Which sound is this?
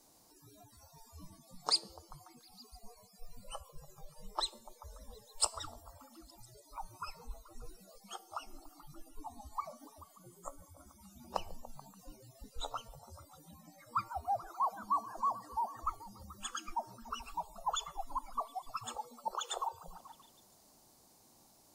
toy squeak
these came from a small rubber ducky